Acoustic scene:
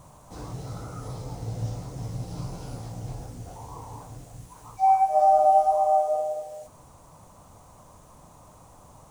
elevator